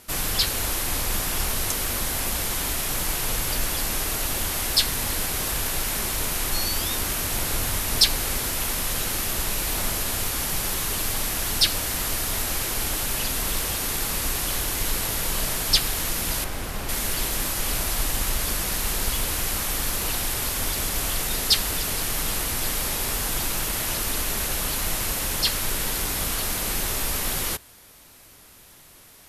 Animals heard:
Hawaii Amakihi, House Finch, Japanese Bush Warbler